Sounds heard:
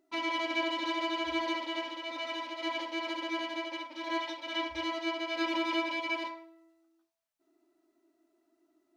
bowed string instrument, musical instrument, music